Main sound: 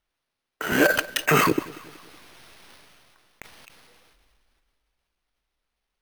throat clearing